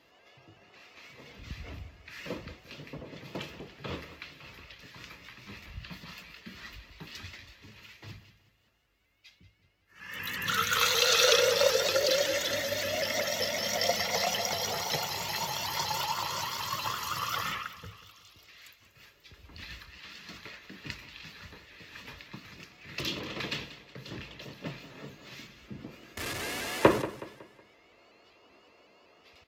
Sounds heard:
footsteps, running water